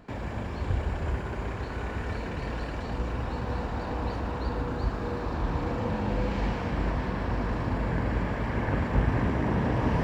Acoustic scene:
street